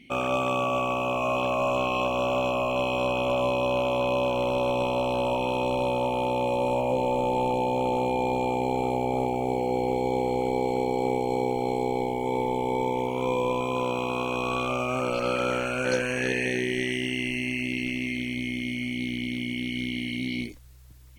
Gyuto Voice 1 (63hz) natural flange (Broadcast wave format)
192, meditation, multi-phonic, throat-singing, tone, pure, multiphonic, voice, clean, solfeggio, 24, frequency, gyuto, toning, ambient, hz, khz, bit, raw